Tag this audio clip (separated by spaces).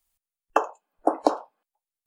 footsteps heel walk